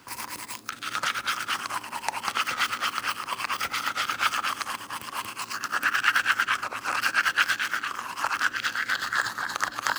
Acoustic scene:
restroom